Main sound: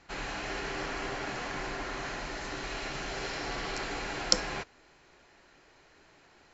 valve